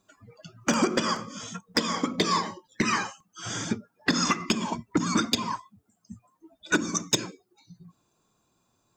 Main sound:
cough